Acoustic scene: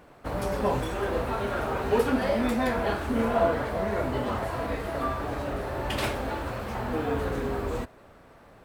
cafe